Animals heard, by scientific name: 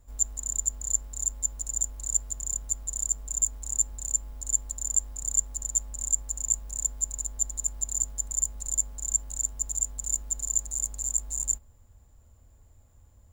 Zvenella geniculata